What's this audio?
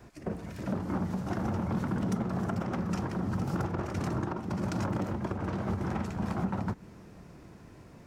Recycle Bin Roll Stop Plastic Wheel Cement 2
roll, recycle-bin